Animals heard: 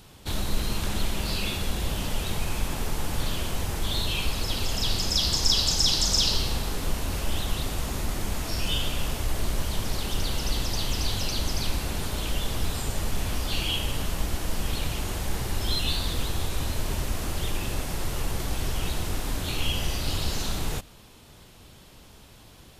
Chestnut-sided Warbler, Eastern Wood pewee, Ovenbird, Red-eyed Vireo